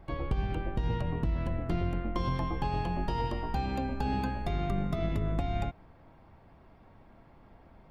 portal 40 sec
game, portal, rmx